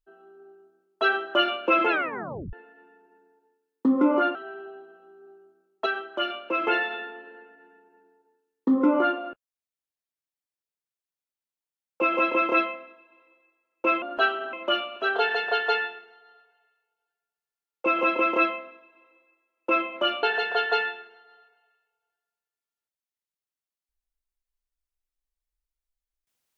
steel drums 90bpm key of a
steel drum loops
drum-loop, drums, percs, percussion-loop, quantized, steel, sticks